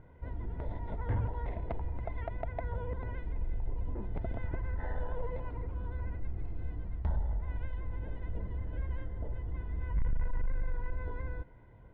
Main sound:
mosquito